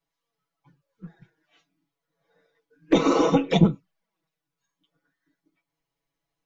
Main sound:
cough